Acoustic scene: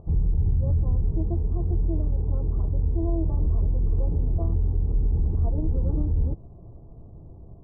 car